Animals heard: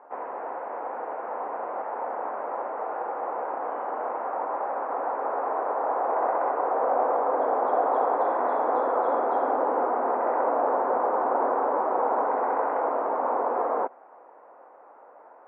Blue-headed Vireo, Downy Woodpecker, Ovenbird